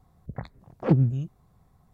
Cartoon - Gulp!
gulp, sound, effect, swallow, sfx, cartoon